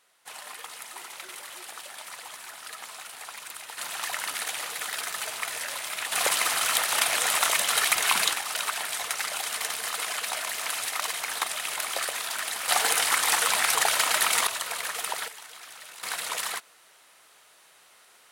Alanis - Brook near the Chapel - Arroyo camino de la ermita (I)
Date: February 23rd, 2013
There's a brook in the road to a Chapel called 'Ermita de las Angustias' in Alanis (Sevilla, Spain). I recorded some takes in different parts of its stream.
Gear: Zoom H4N, windscreen
Fecha: 23 de febrero de 2013
Hay un arroyo en el camino a la ermita llamada "Ermita de las Angustias" en Alanís (Sevilla, España). Hice algunas tomas en diferentes partes de su recorrido.
Equipo: Zoom H4N, antiviento
Espana, brook, Sevilla, agua, water, river, field-recording, Alanis, liquido, rio, liquid, grabacion-de-campo, Spain, arroyo